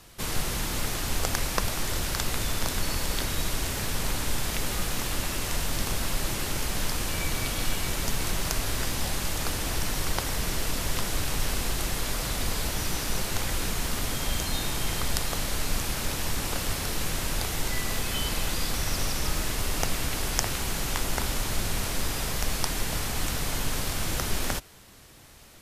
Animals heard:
Black-throated Blue Warbler, Hermit Thrush